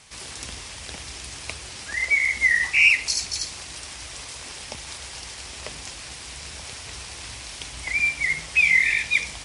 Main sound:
rain